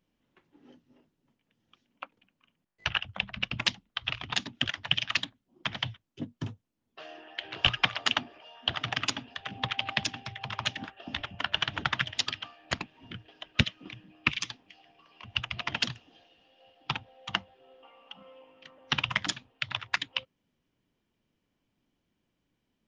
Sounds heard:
keyboard typing, phone ringing